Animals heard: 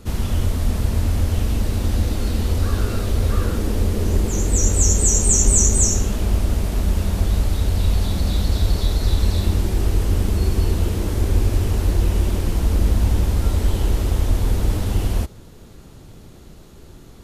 American Crow, Black-and-white Warbler, Black-throated Green Warbler, Ovenbird, Red-eyed Vireo